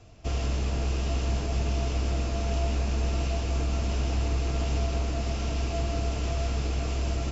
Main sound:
fan